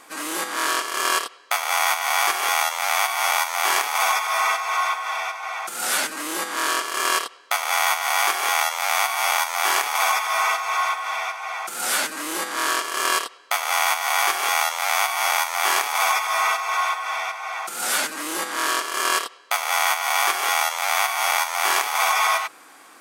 fx teken-21
delay, effect, fx